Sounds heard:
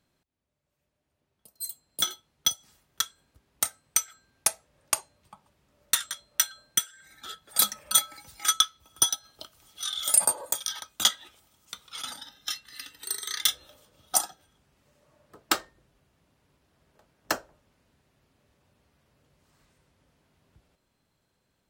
cutlery dishes, light switch